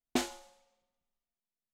Ludwig Snare Drum Rim Shot
Snare, Ludwig, Drum, Shot, Rim